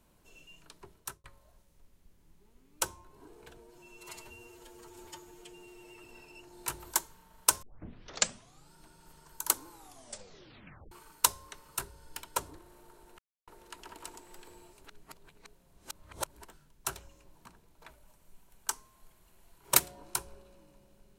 Inserting a VHS cassette into a Philips VR6585 VCR. Recorded with a Zoom H5 and a XYH-5 stereo mic.